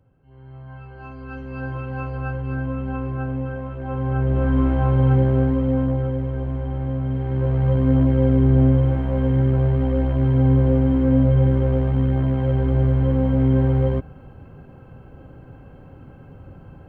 Custom pad I created using TAL Sampler.
C2, sample, pad, synthesizer, synth, single-note, loop, ambient, atmosphere, electronic